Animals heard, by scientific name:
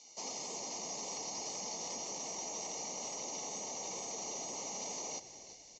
Cicadatra atra